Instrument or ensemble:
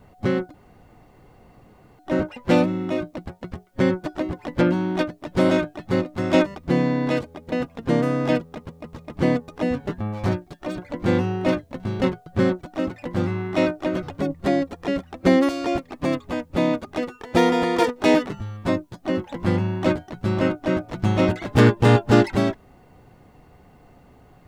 acoustic guitar